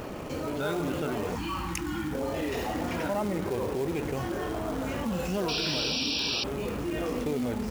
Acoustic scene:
restaurant